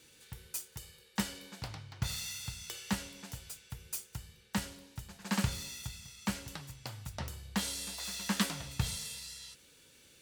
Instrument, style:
drum kit, pop